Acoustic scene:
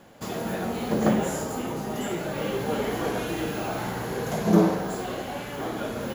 cafe